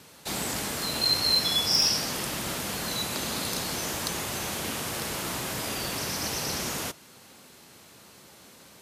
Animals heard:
Black-throated Blue Warbler, Black-throated Green Warbler, Blackburnian Warbler, Ovenbird